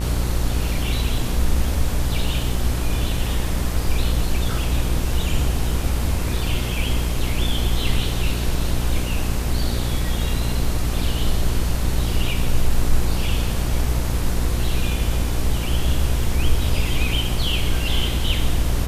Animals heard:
Common Raven, Eastern Wood pewee, Red-eyed Vireo, Scarlet Tanager, Wood Thrush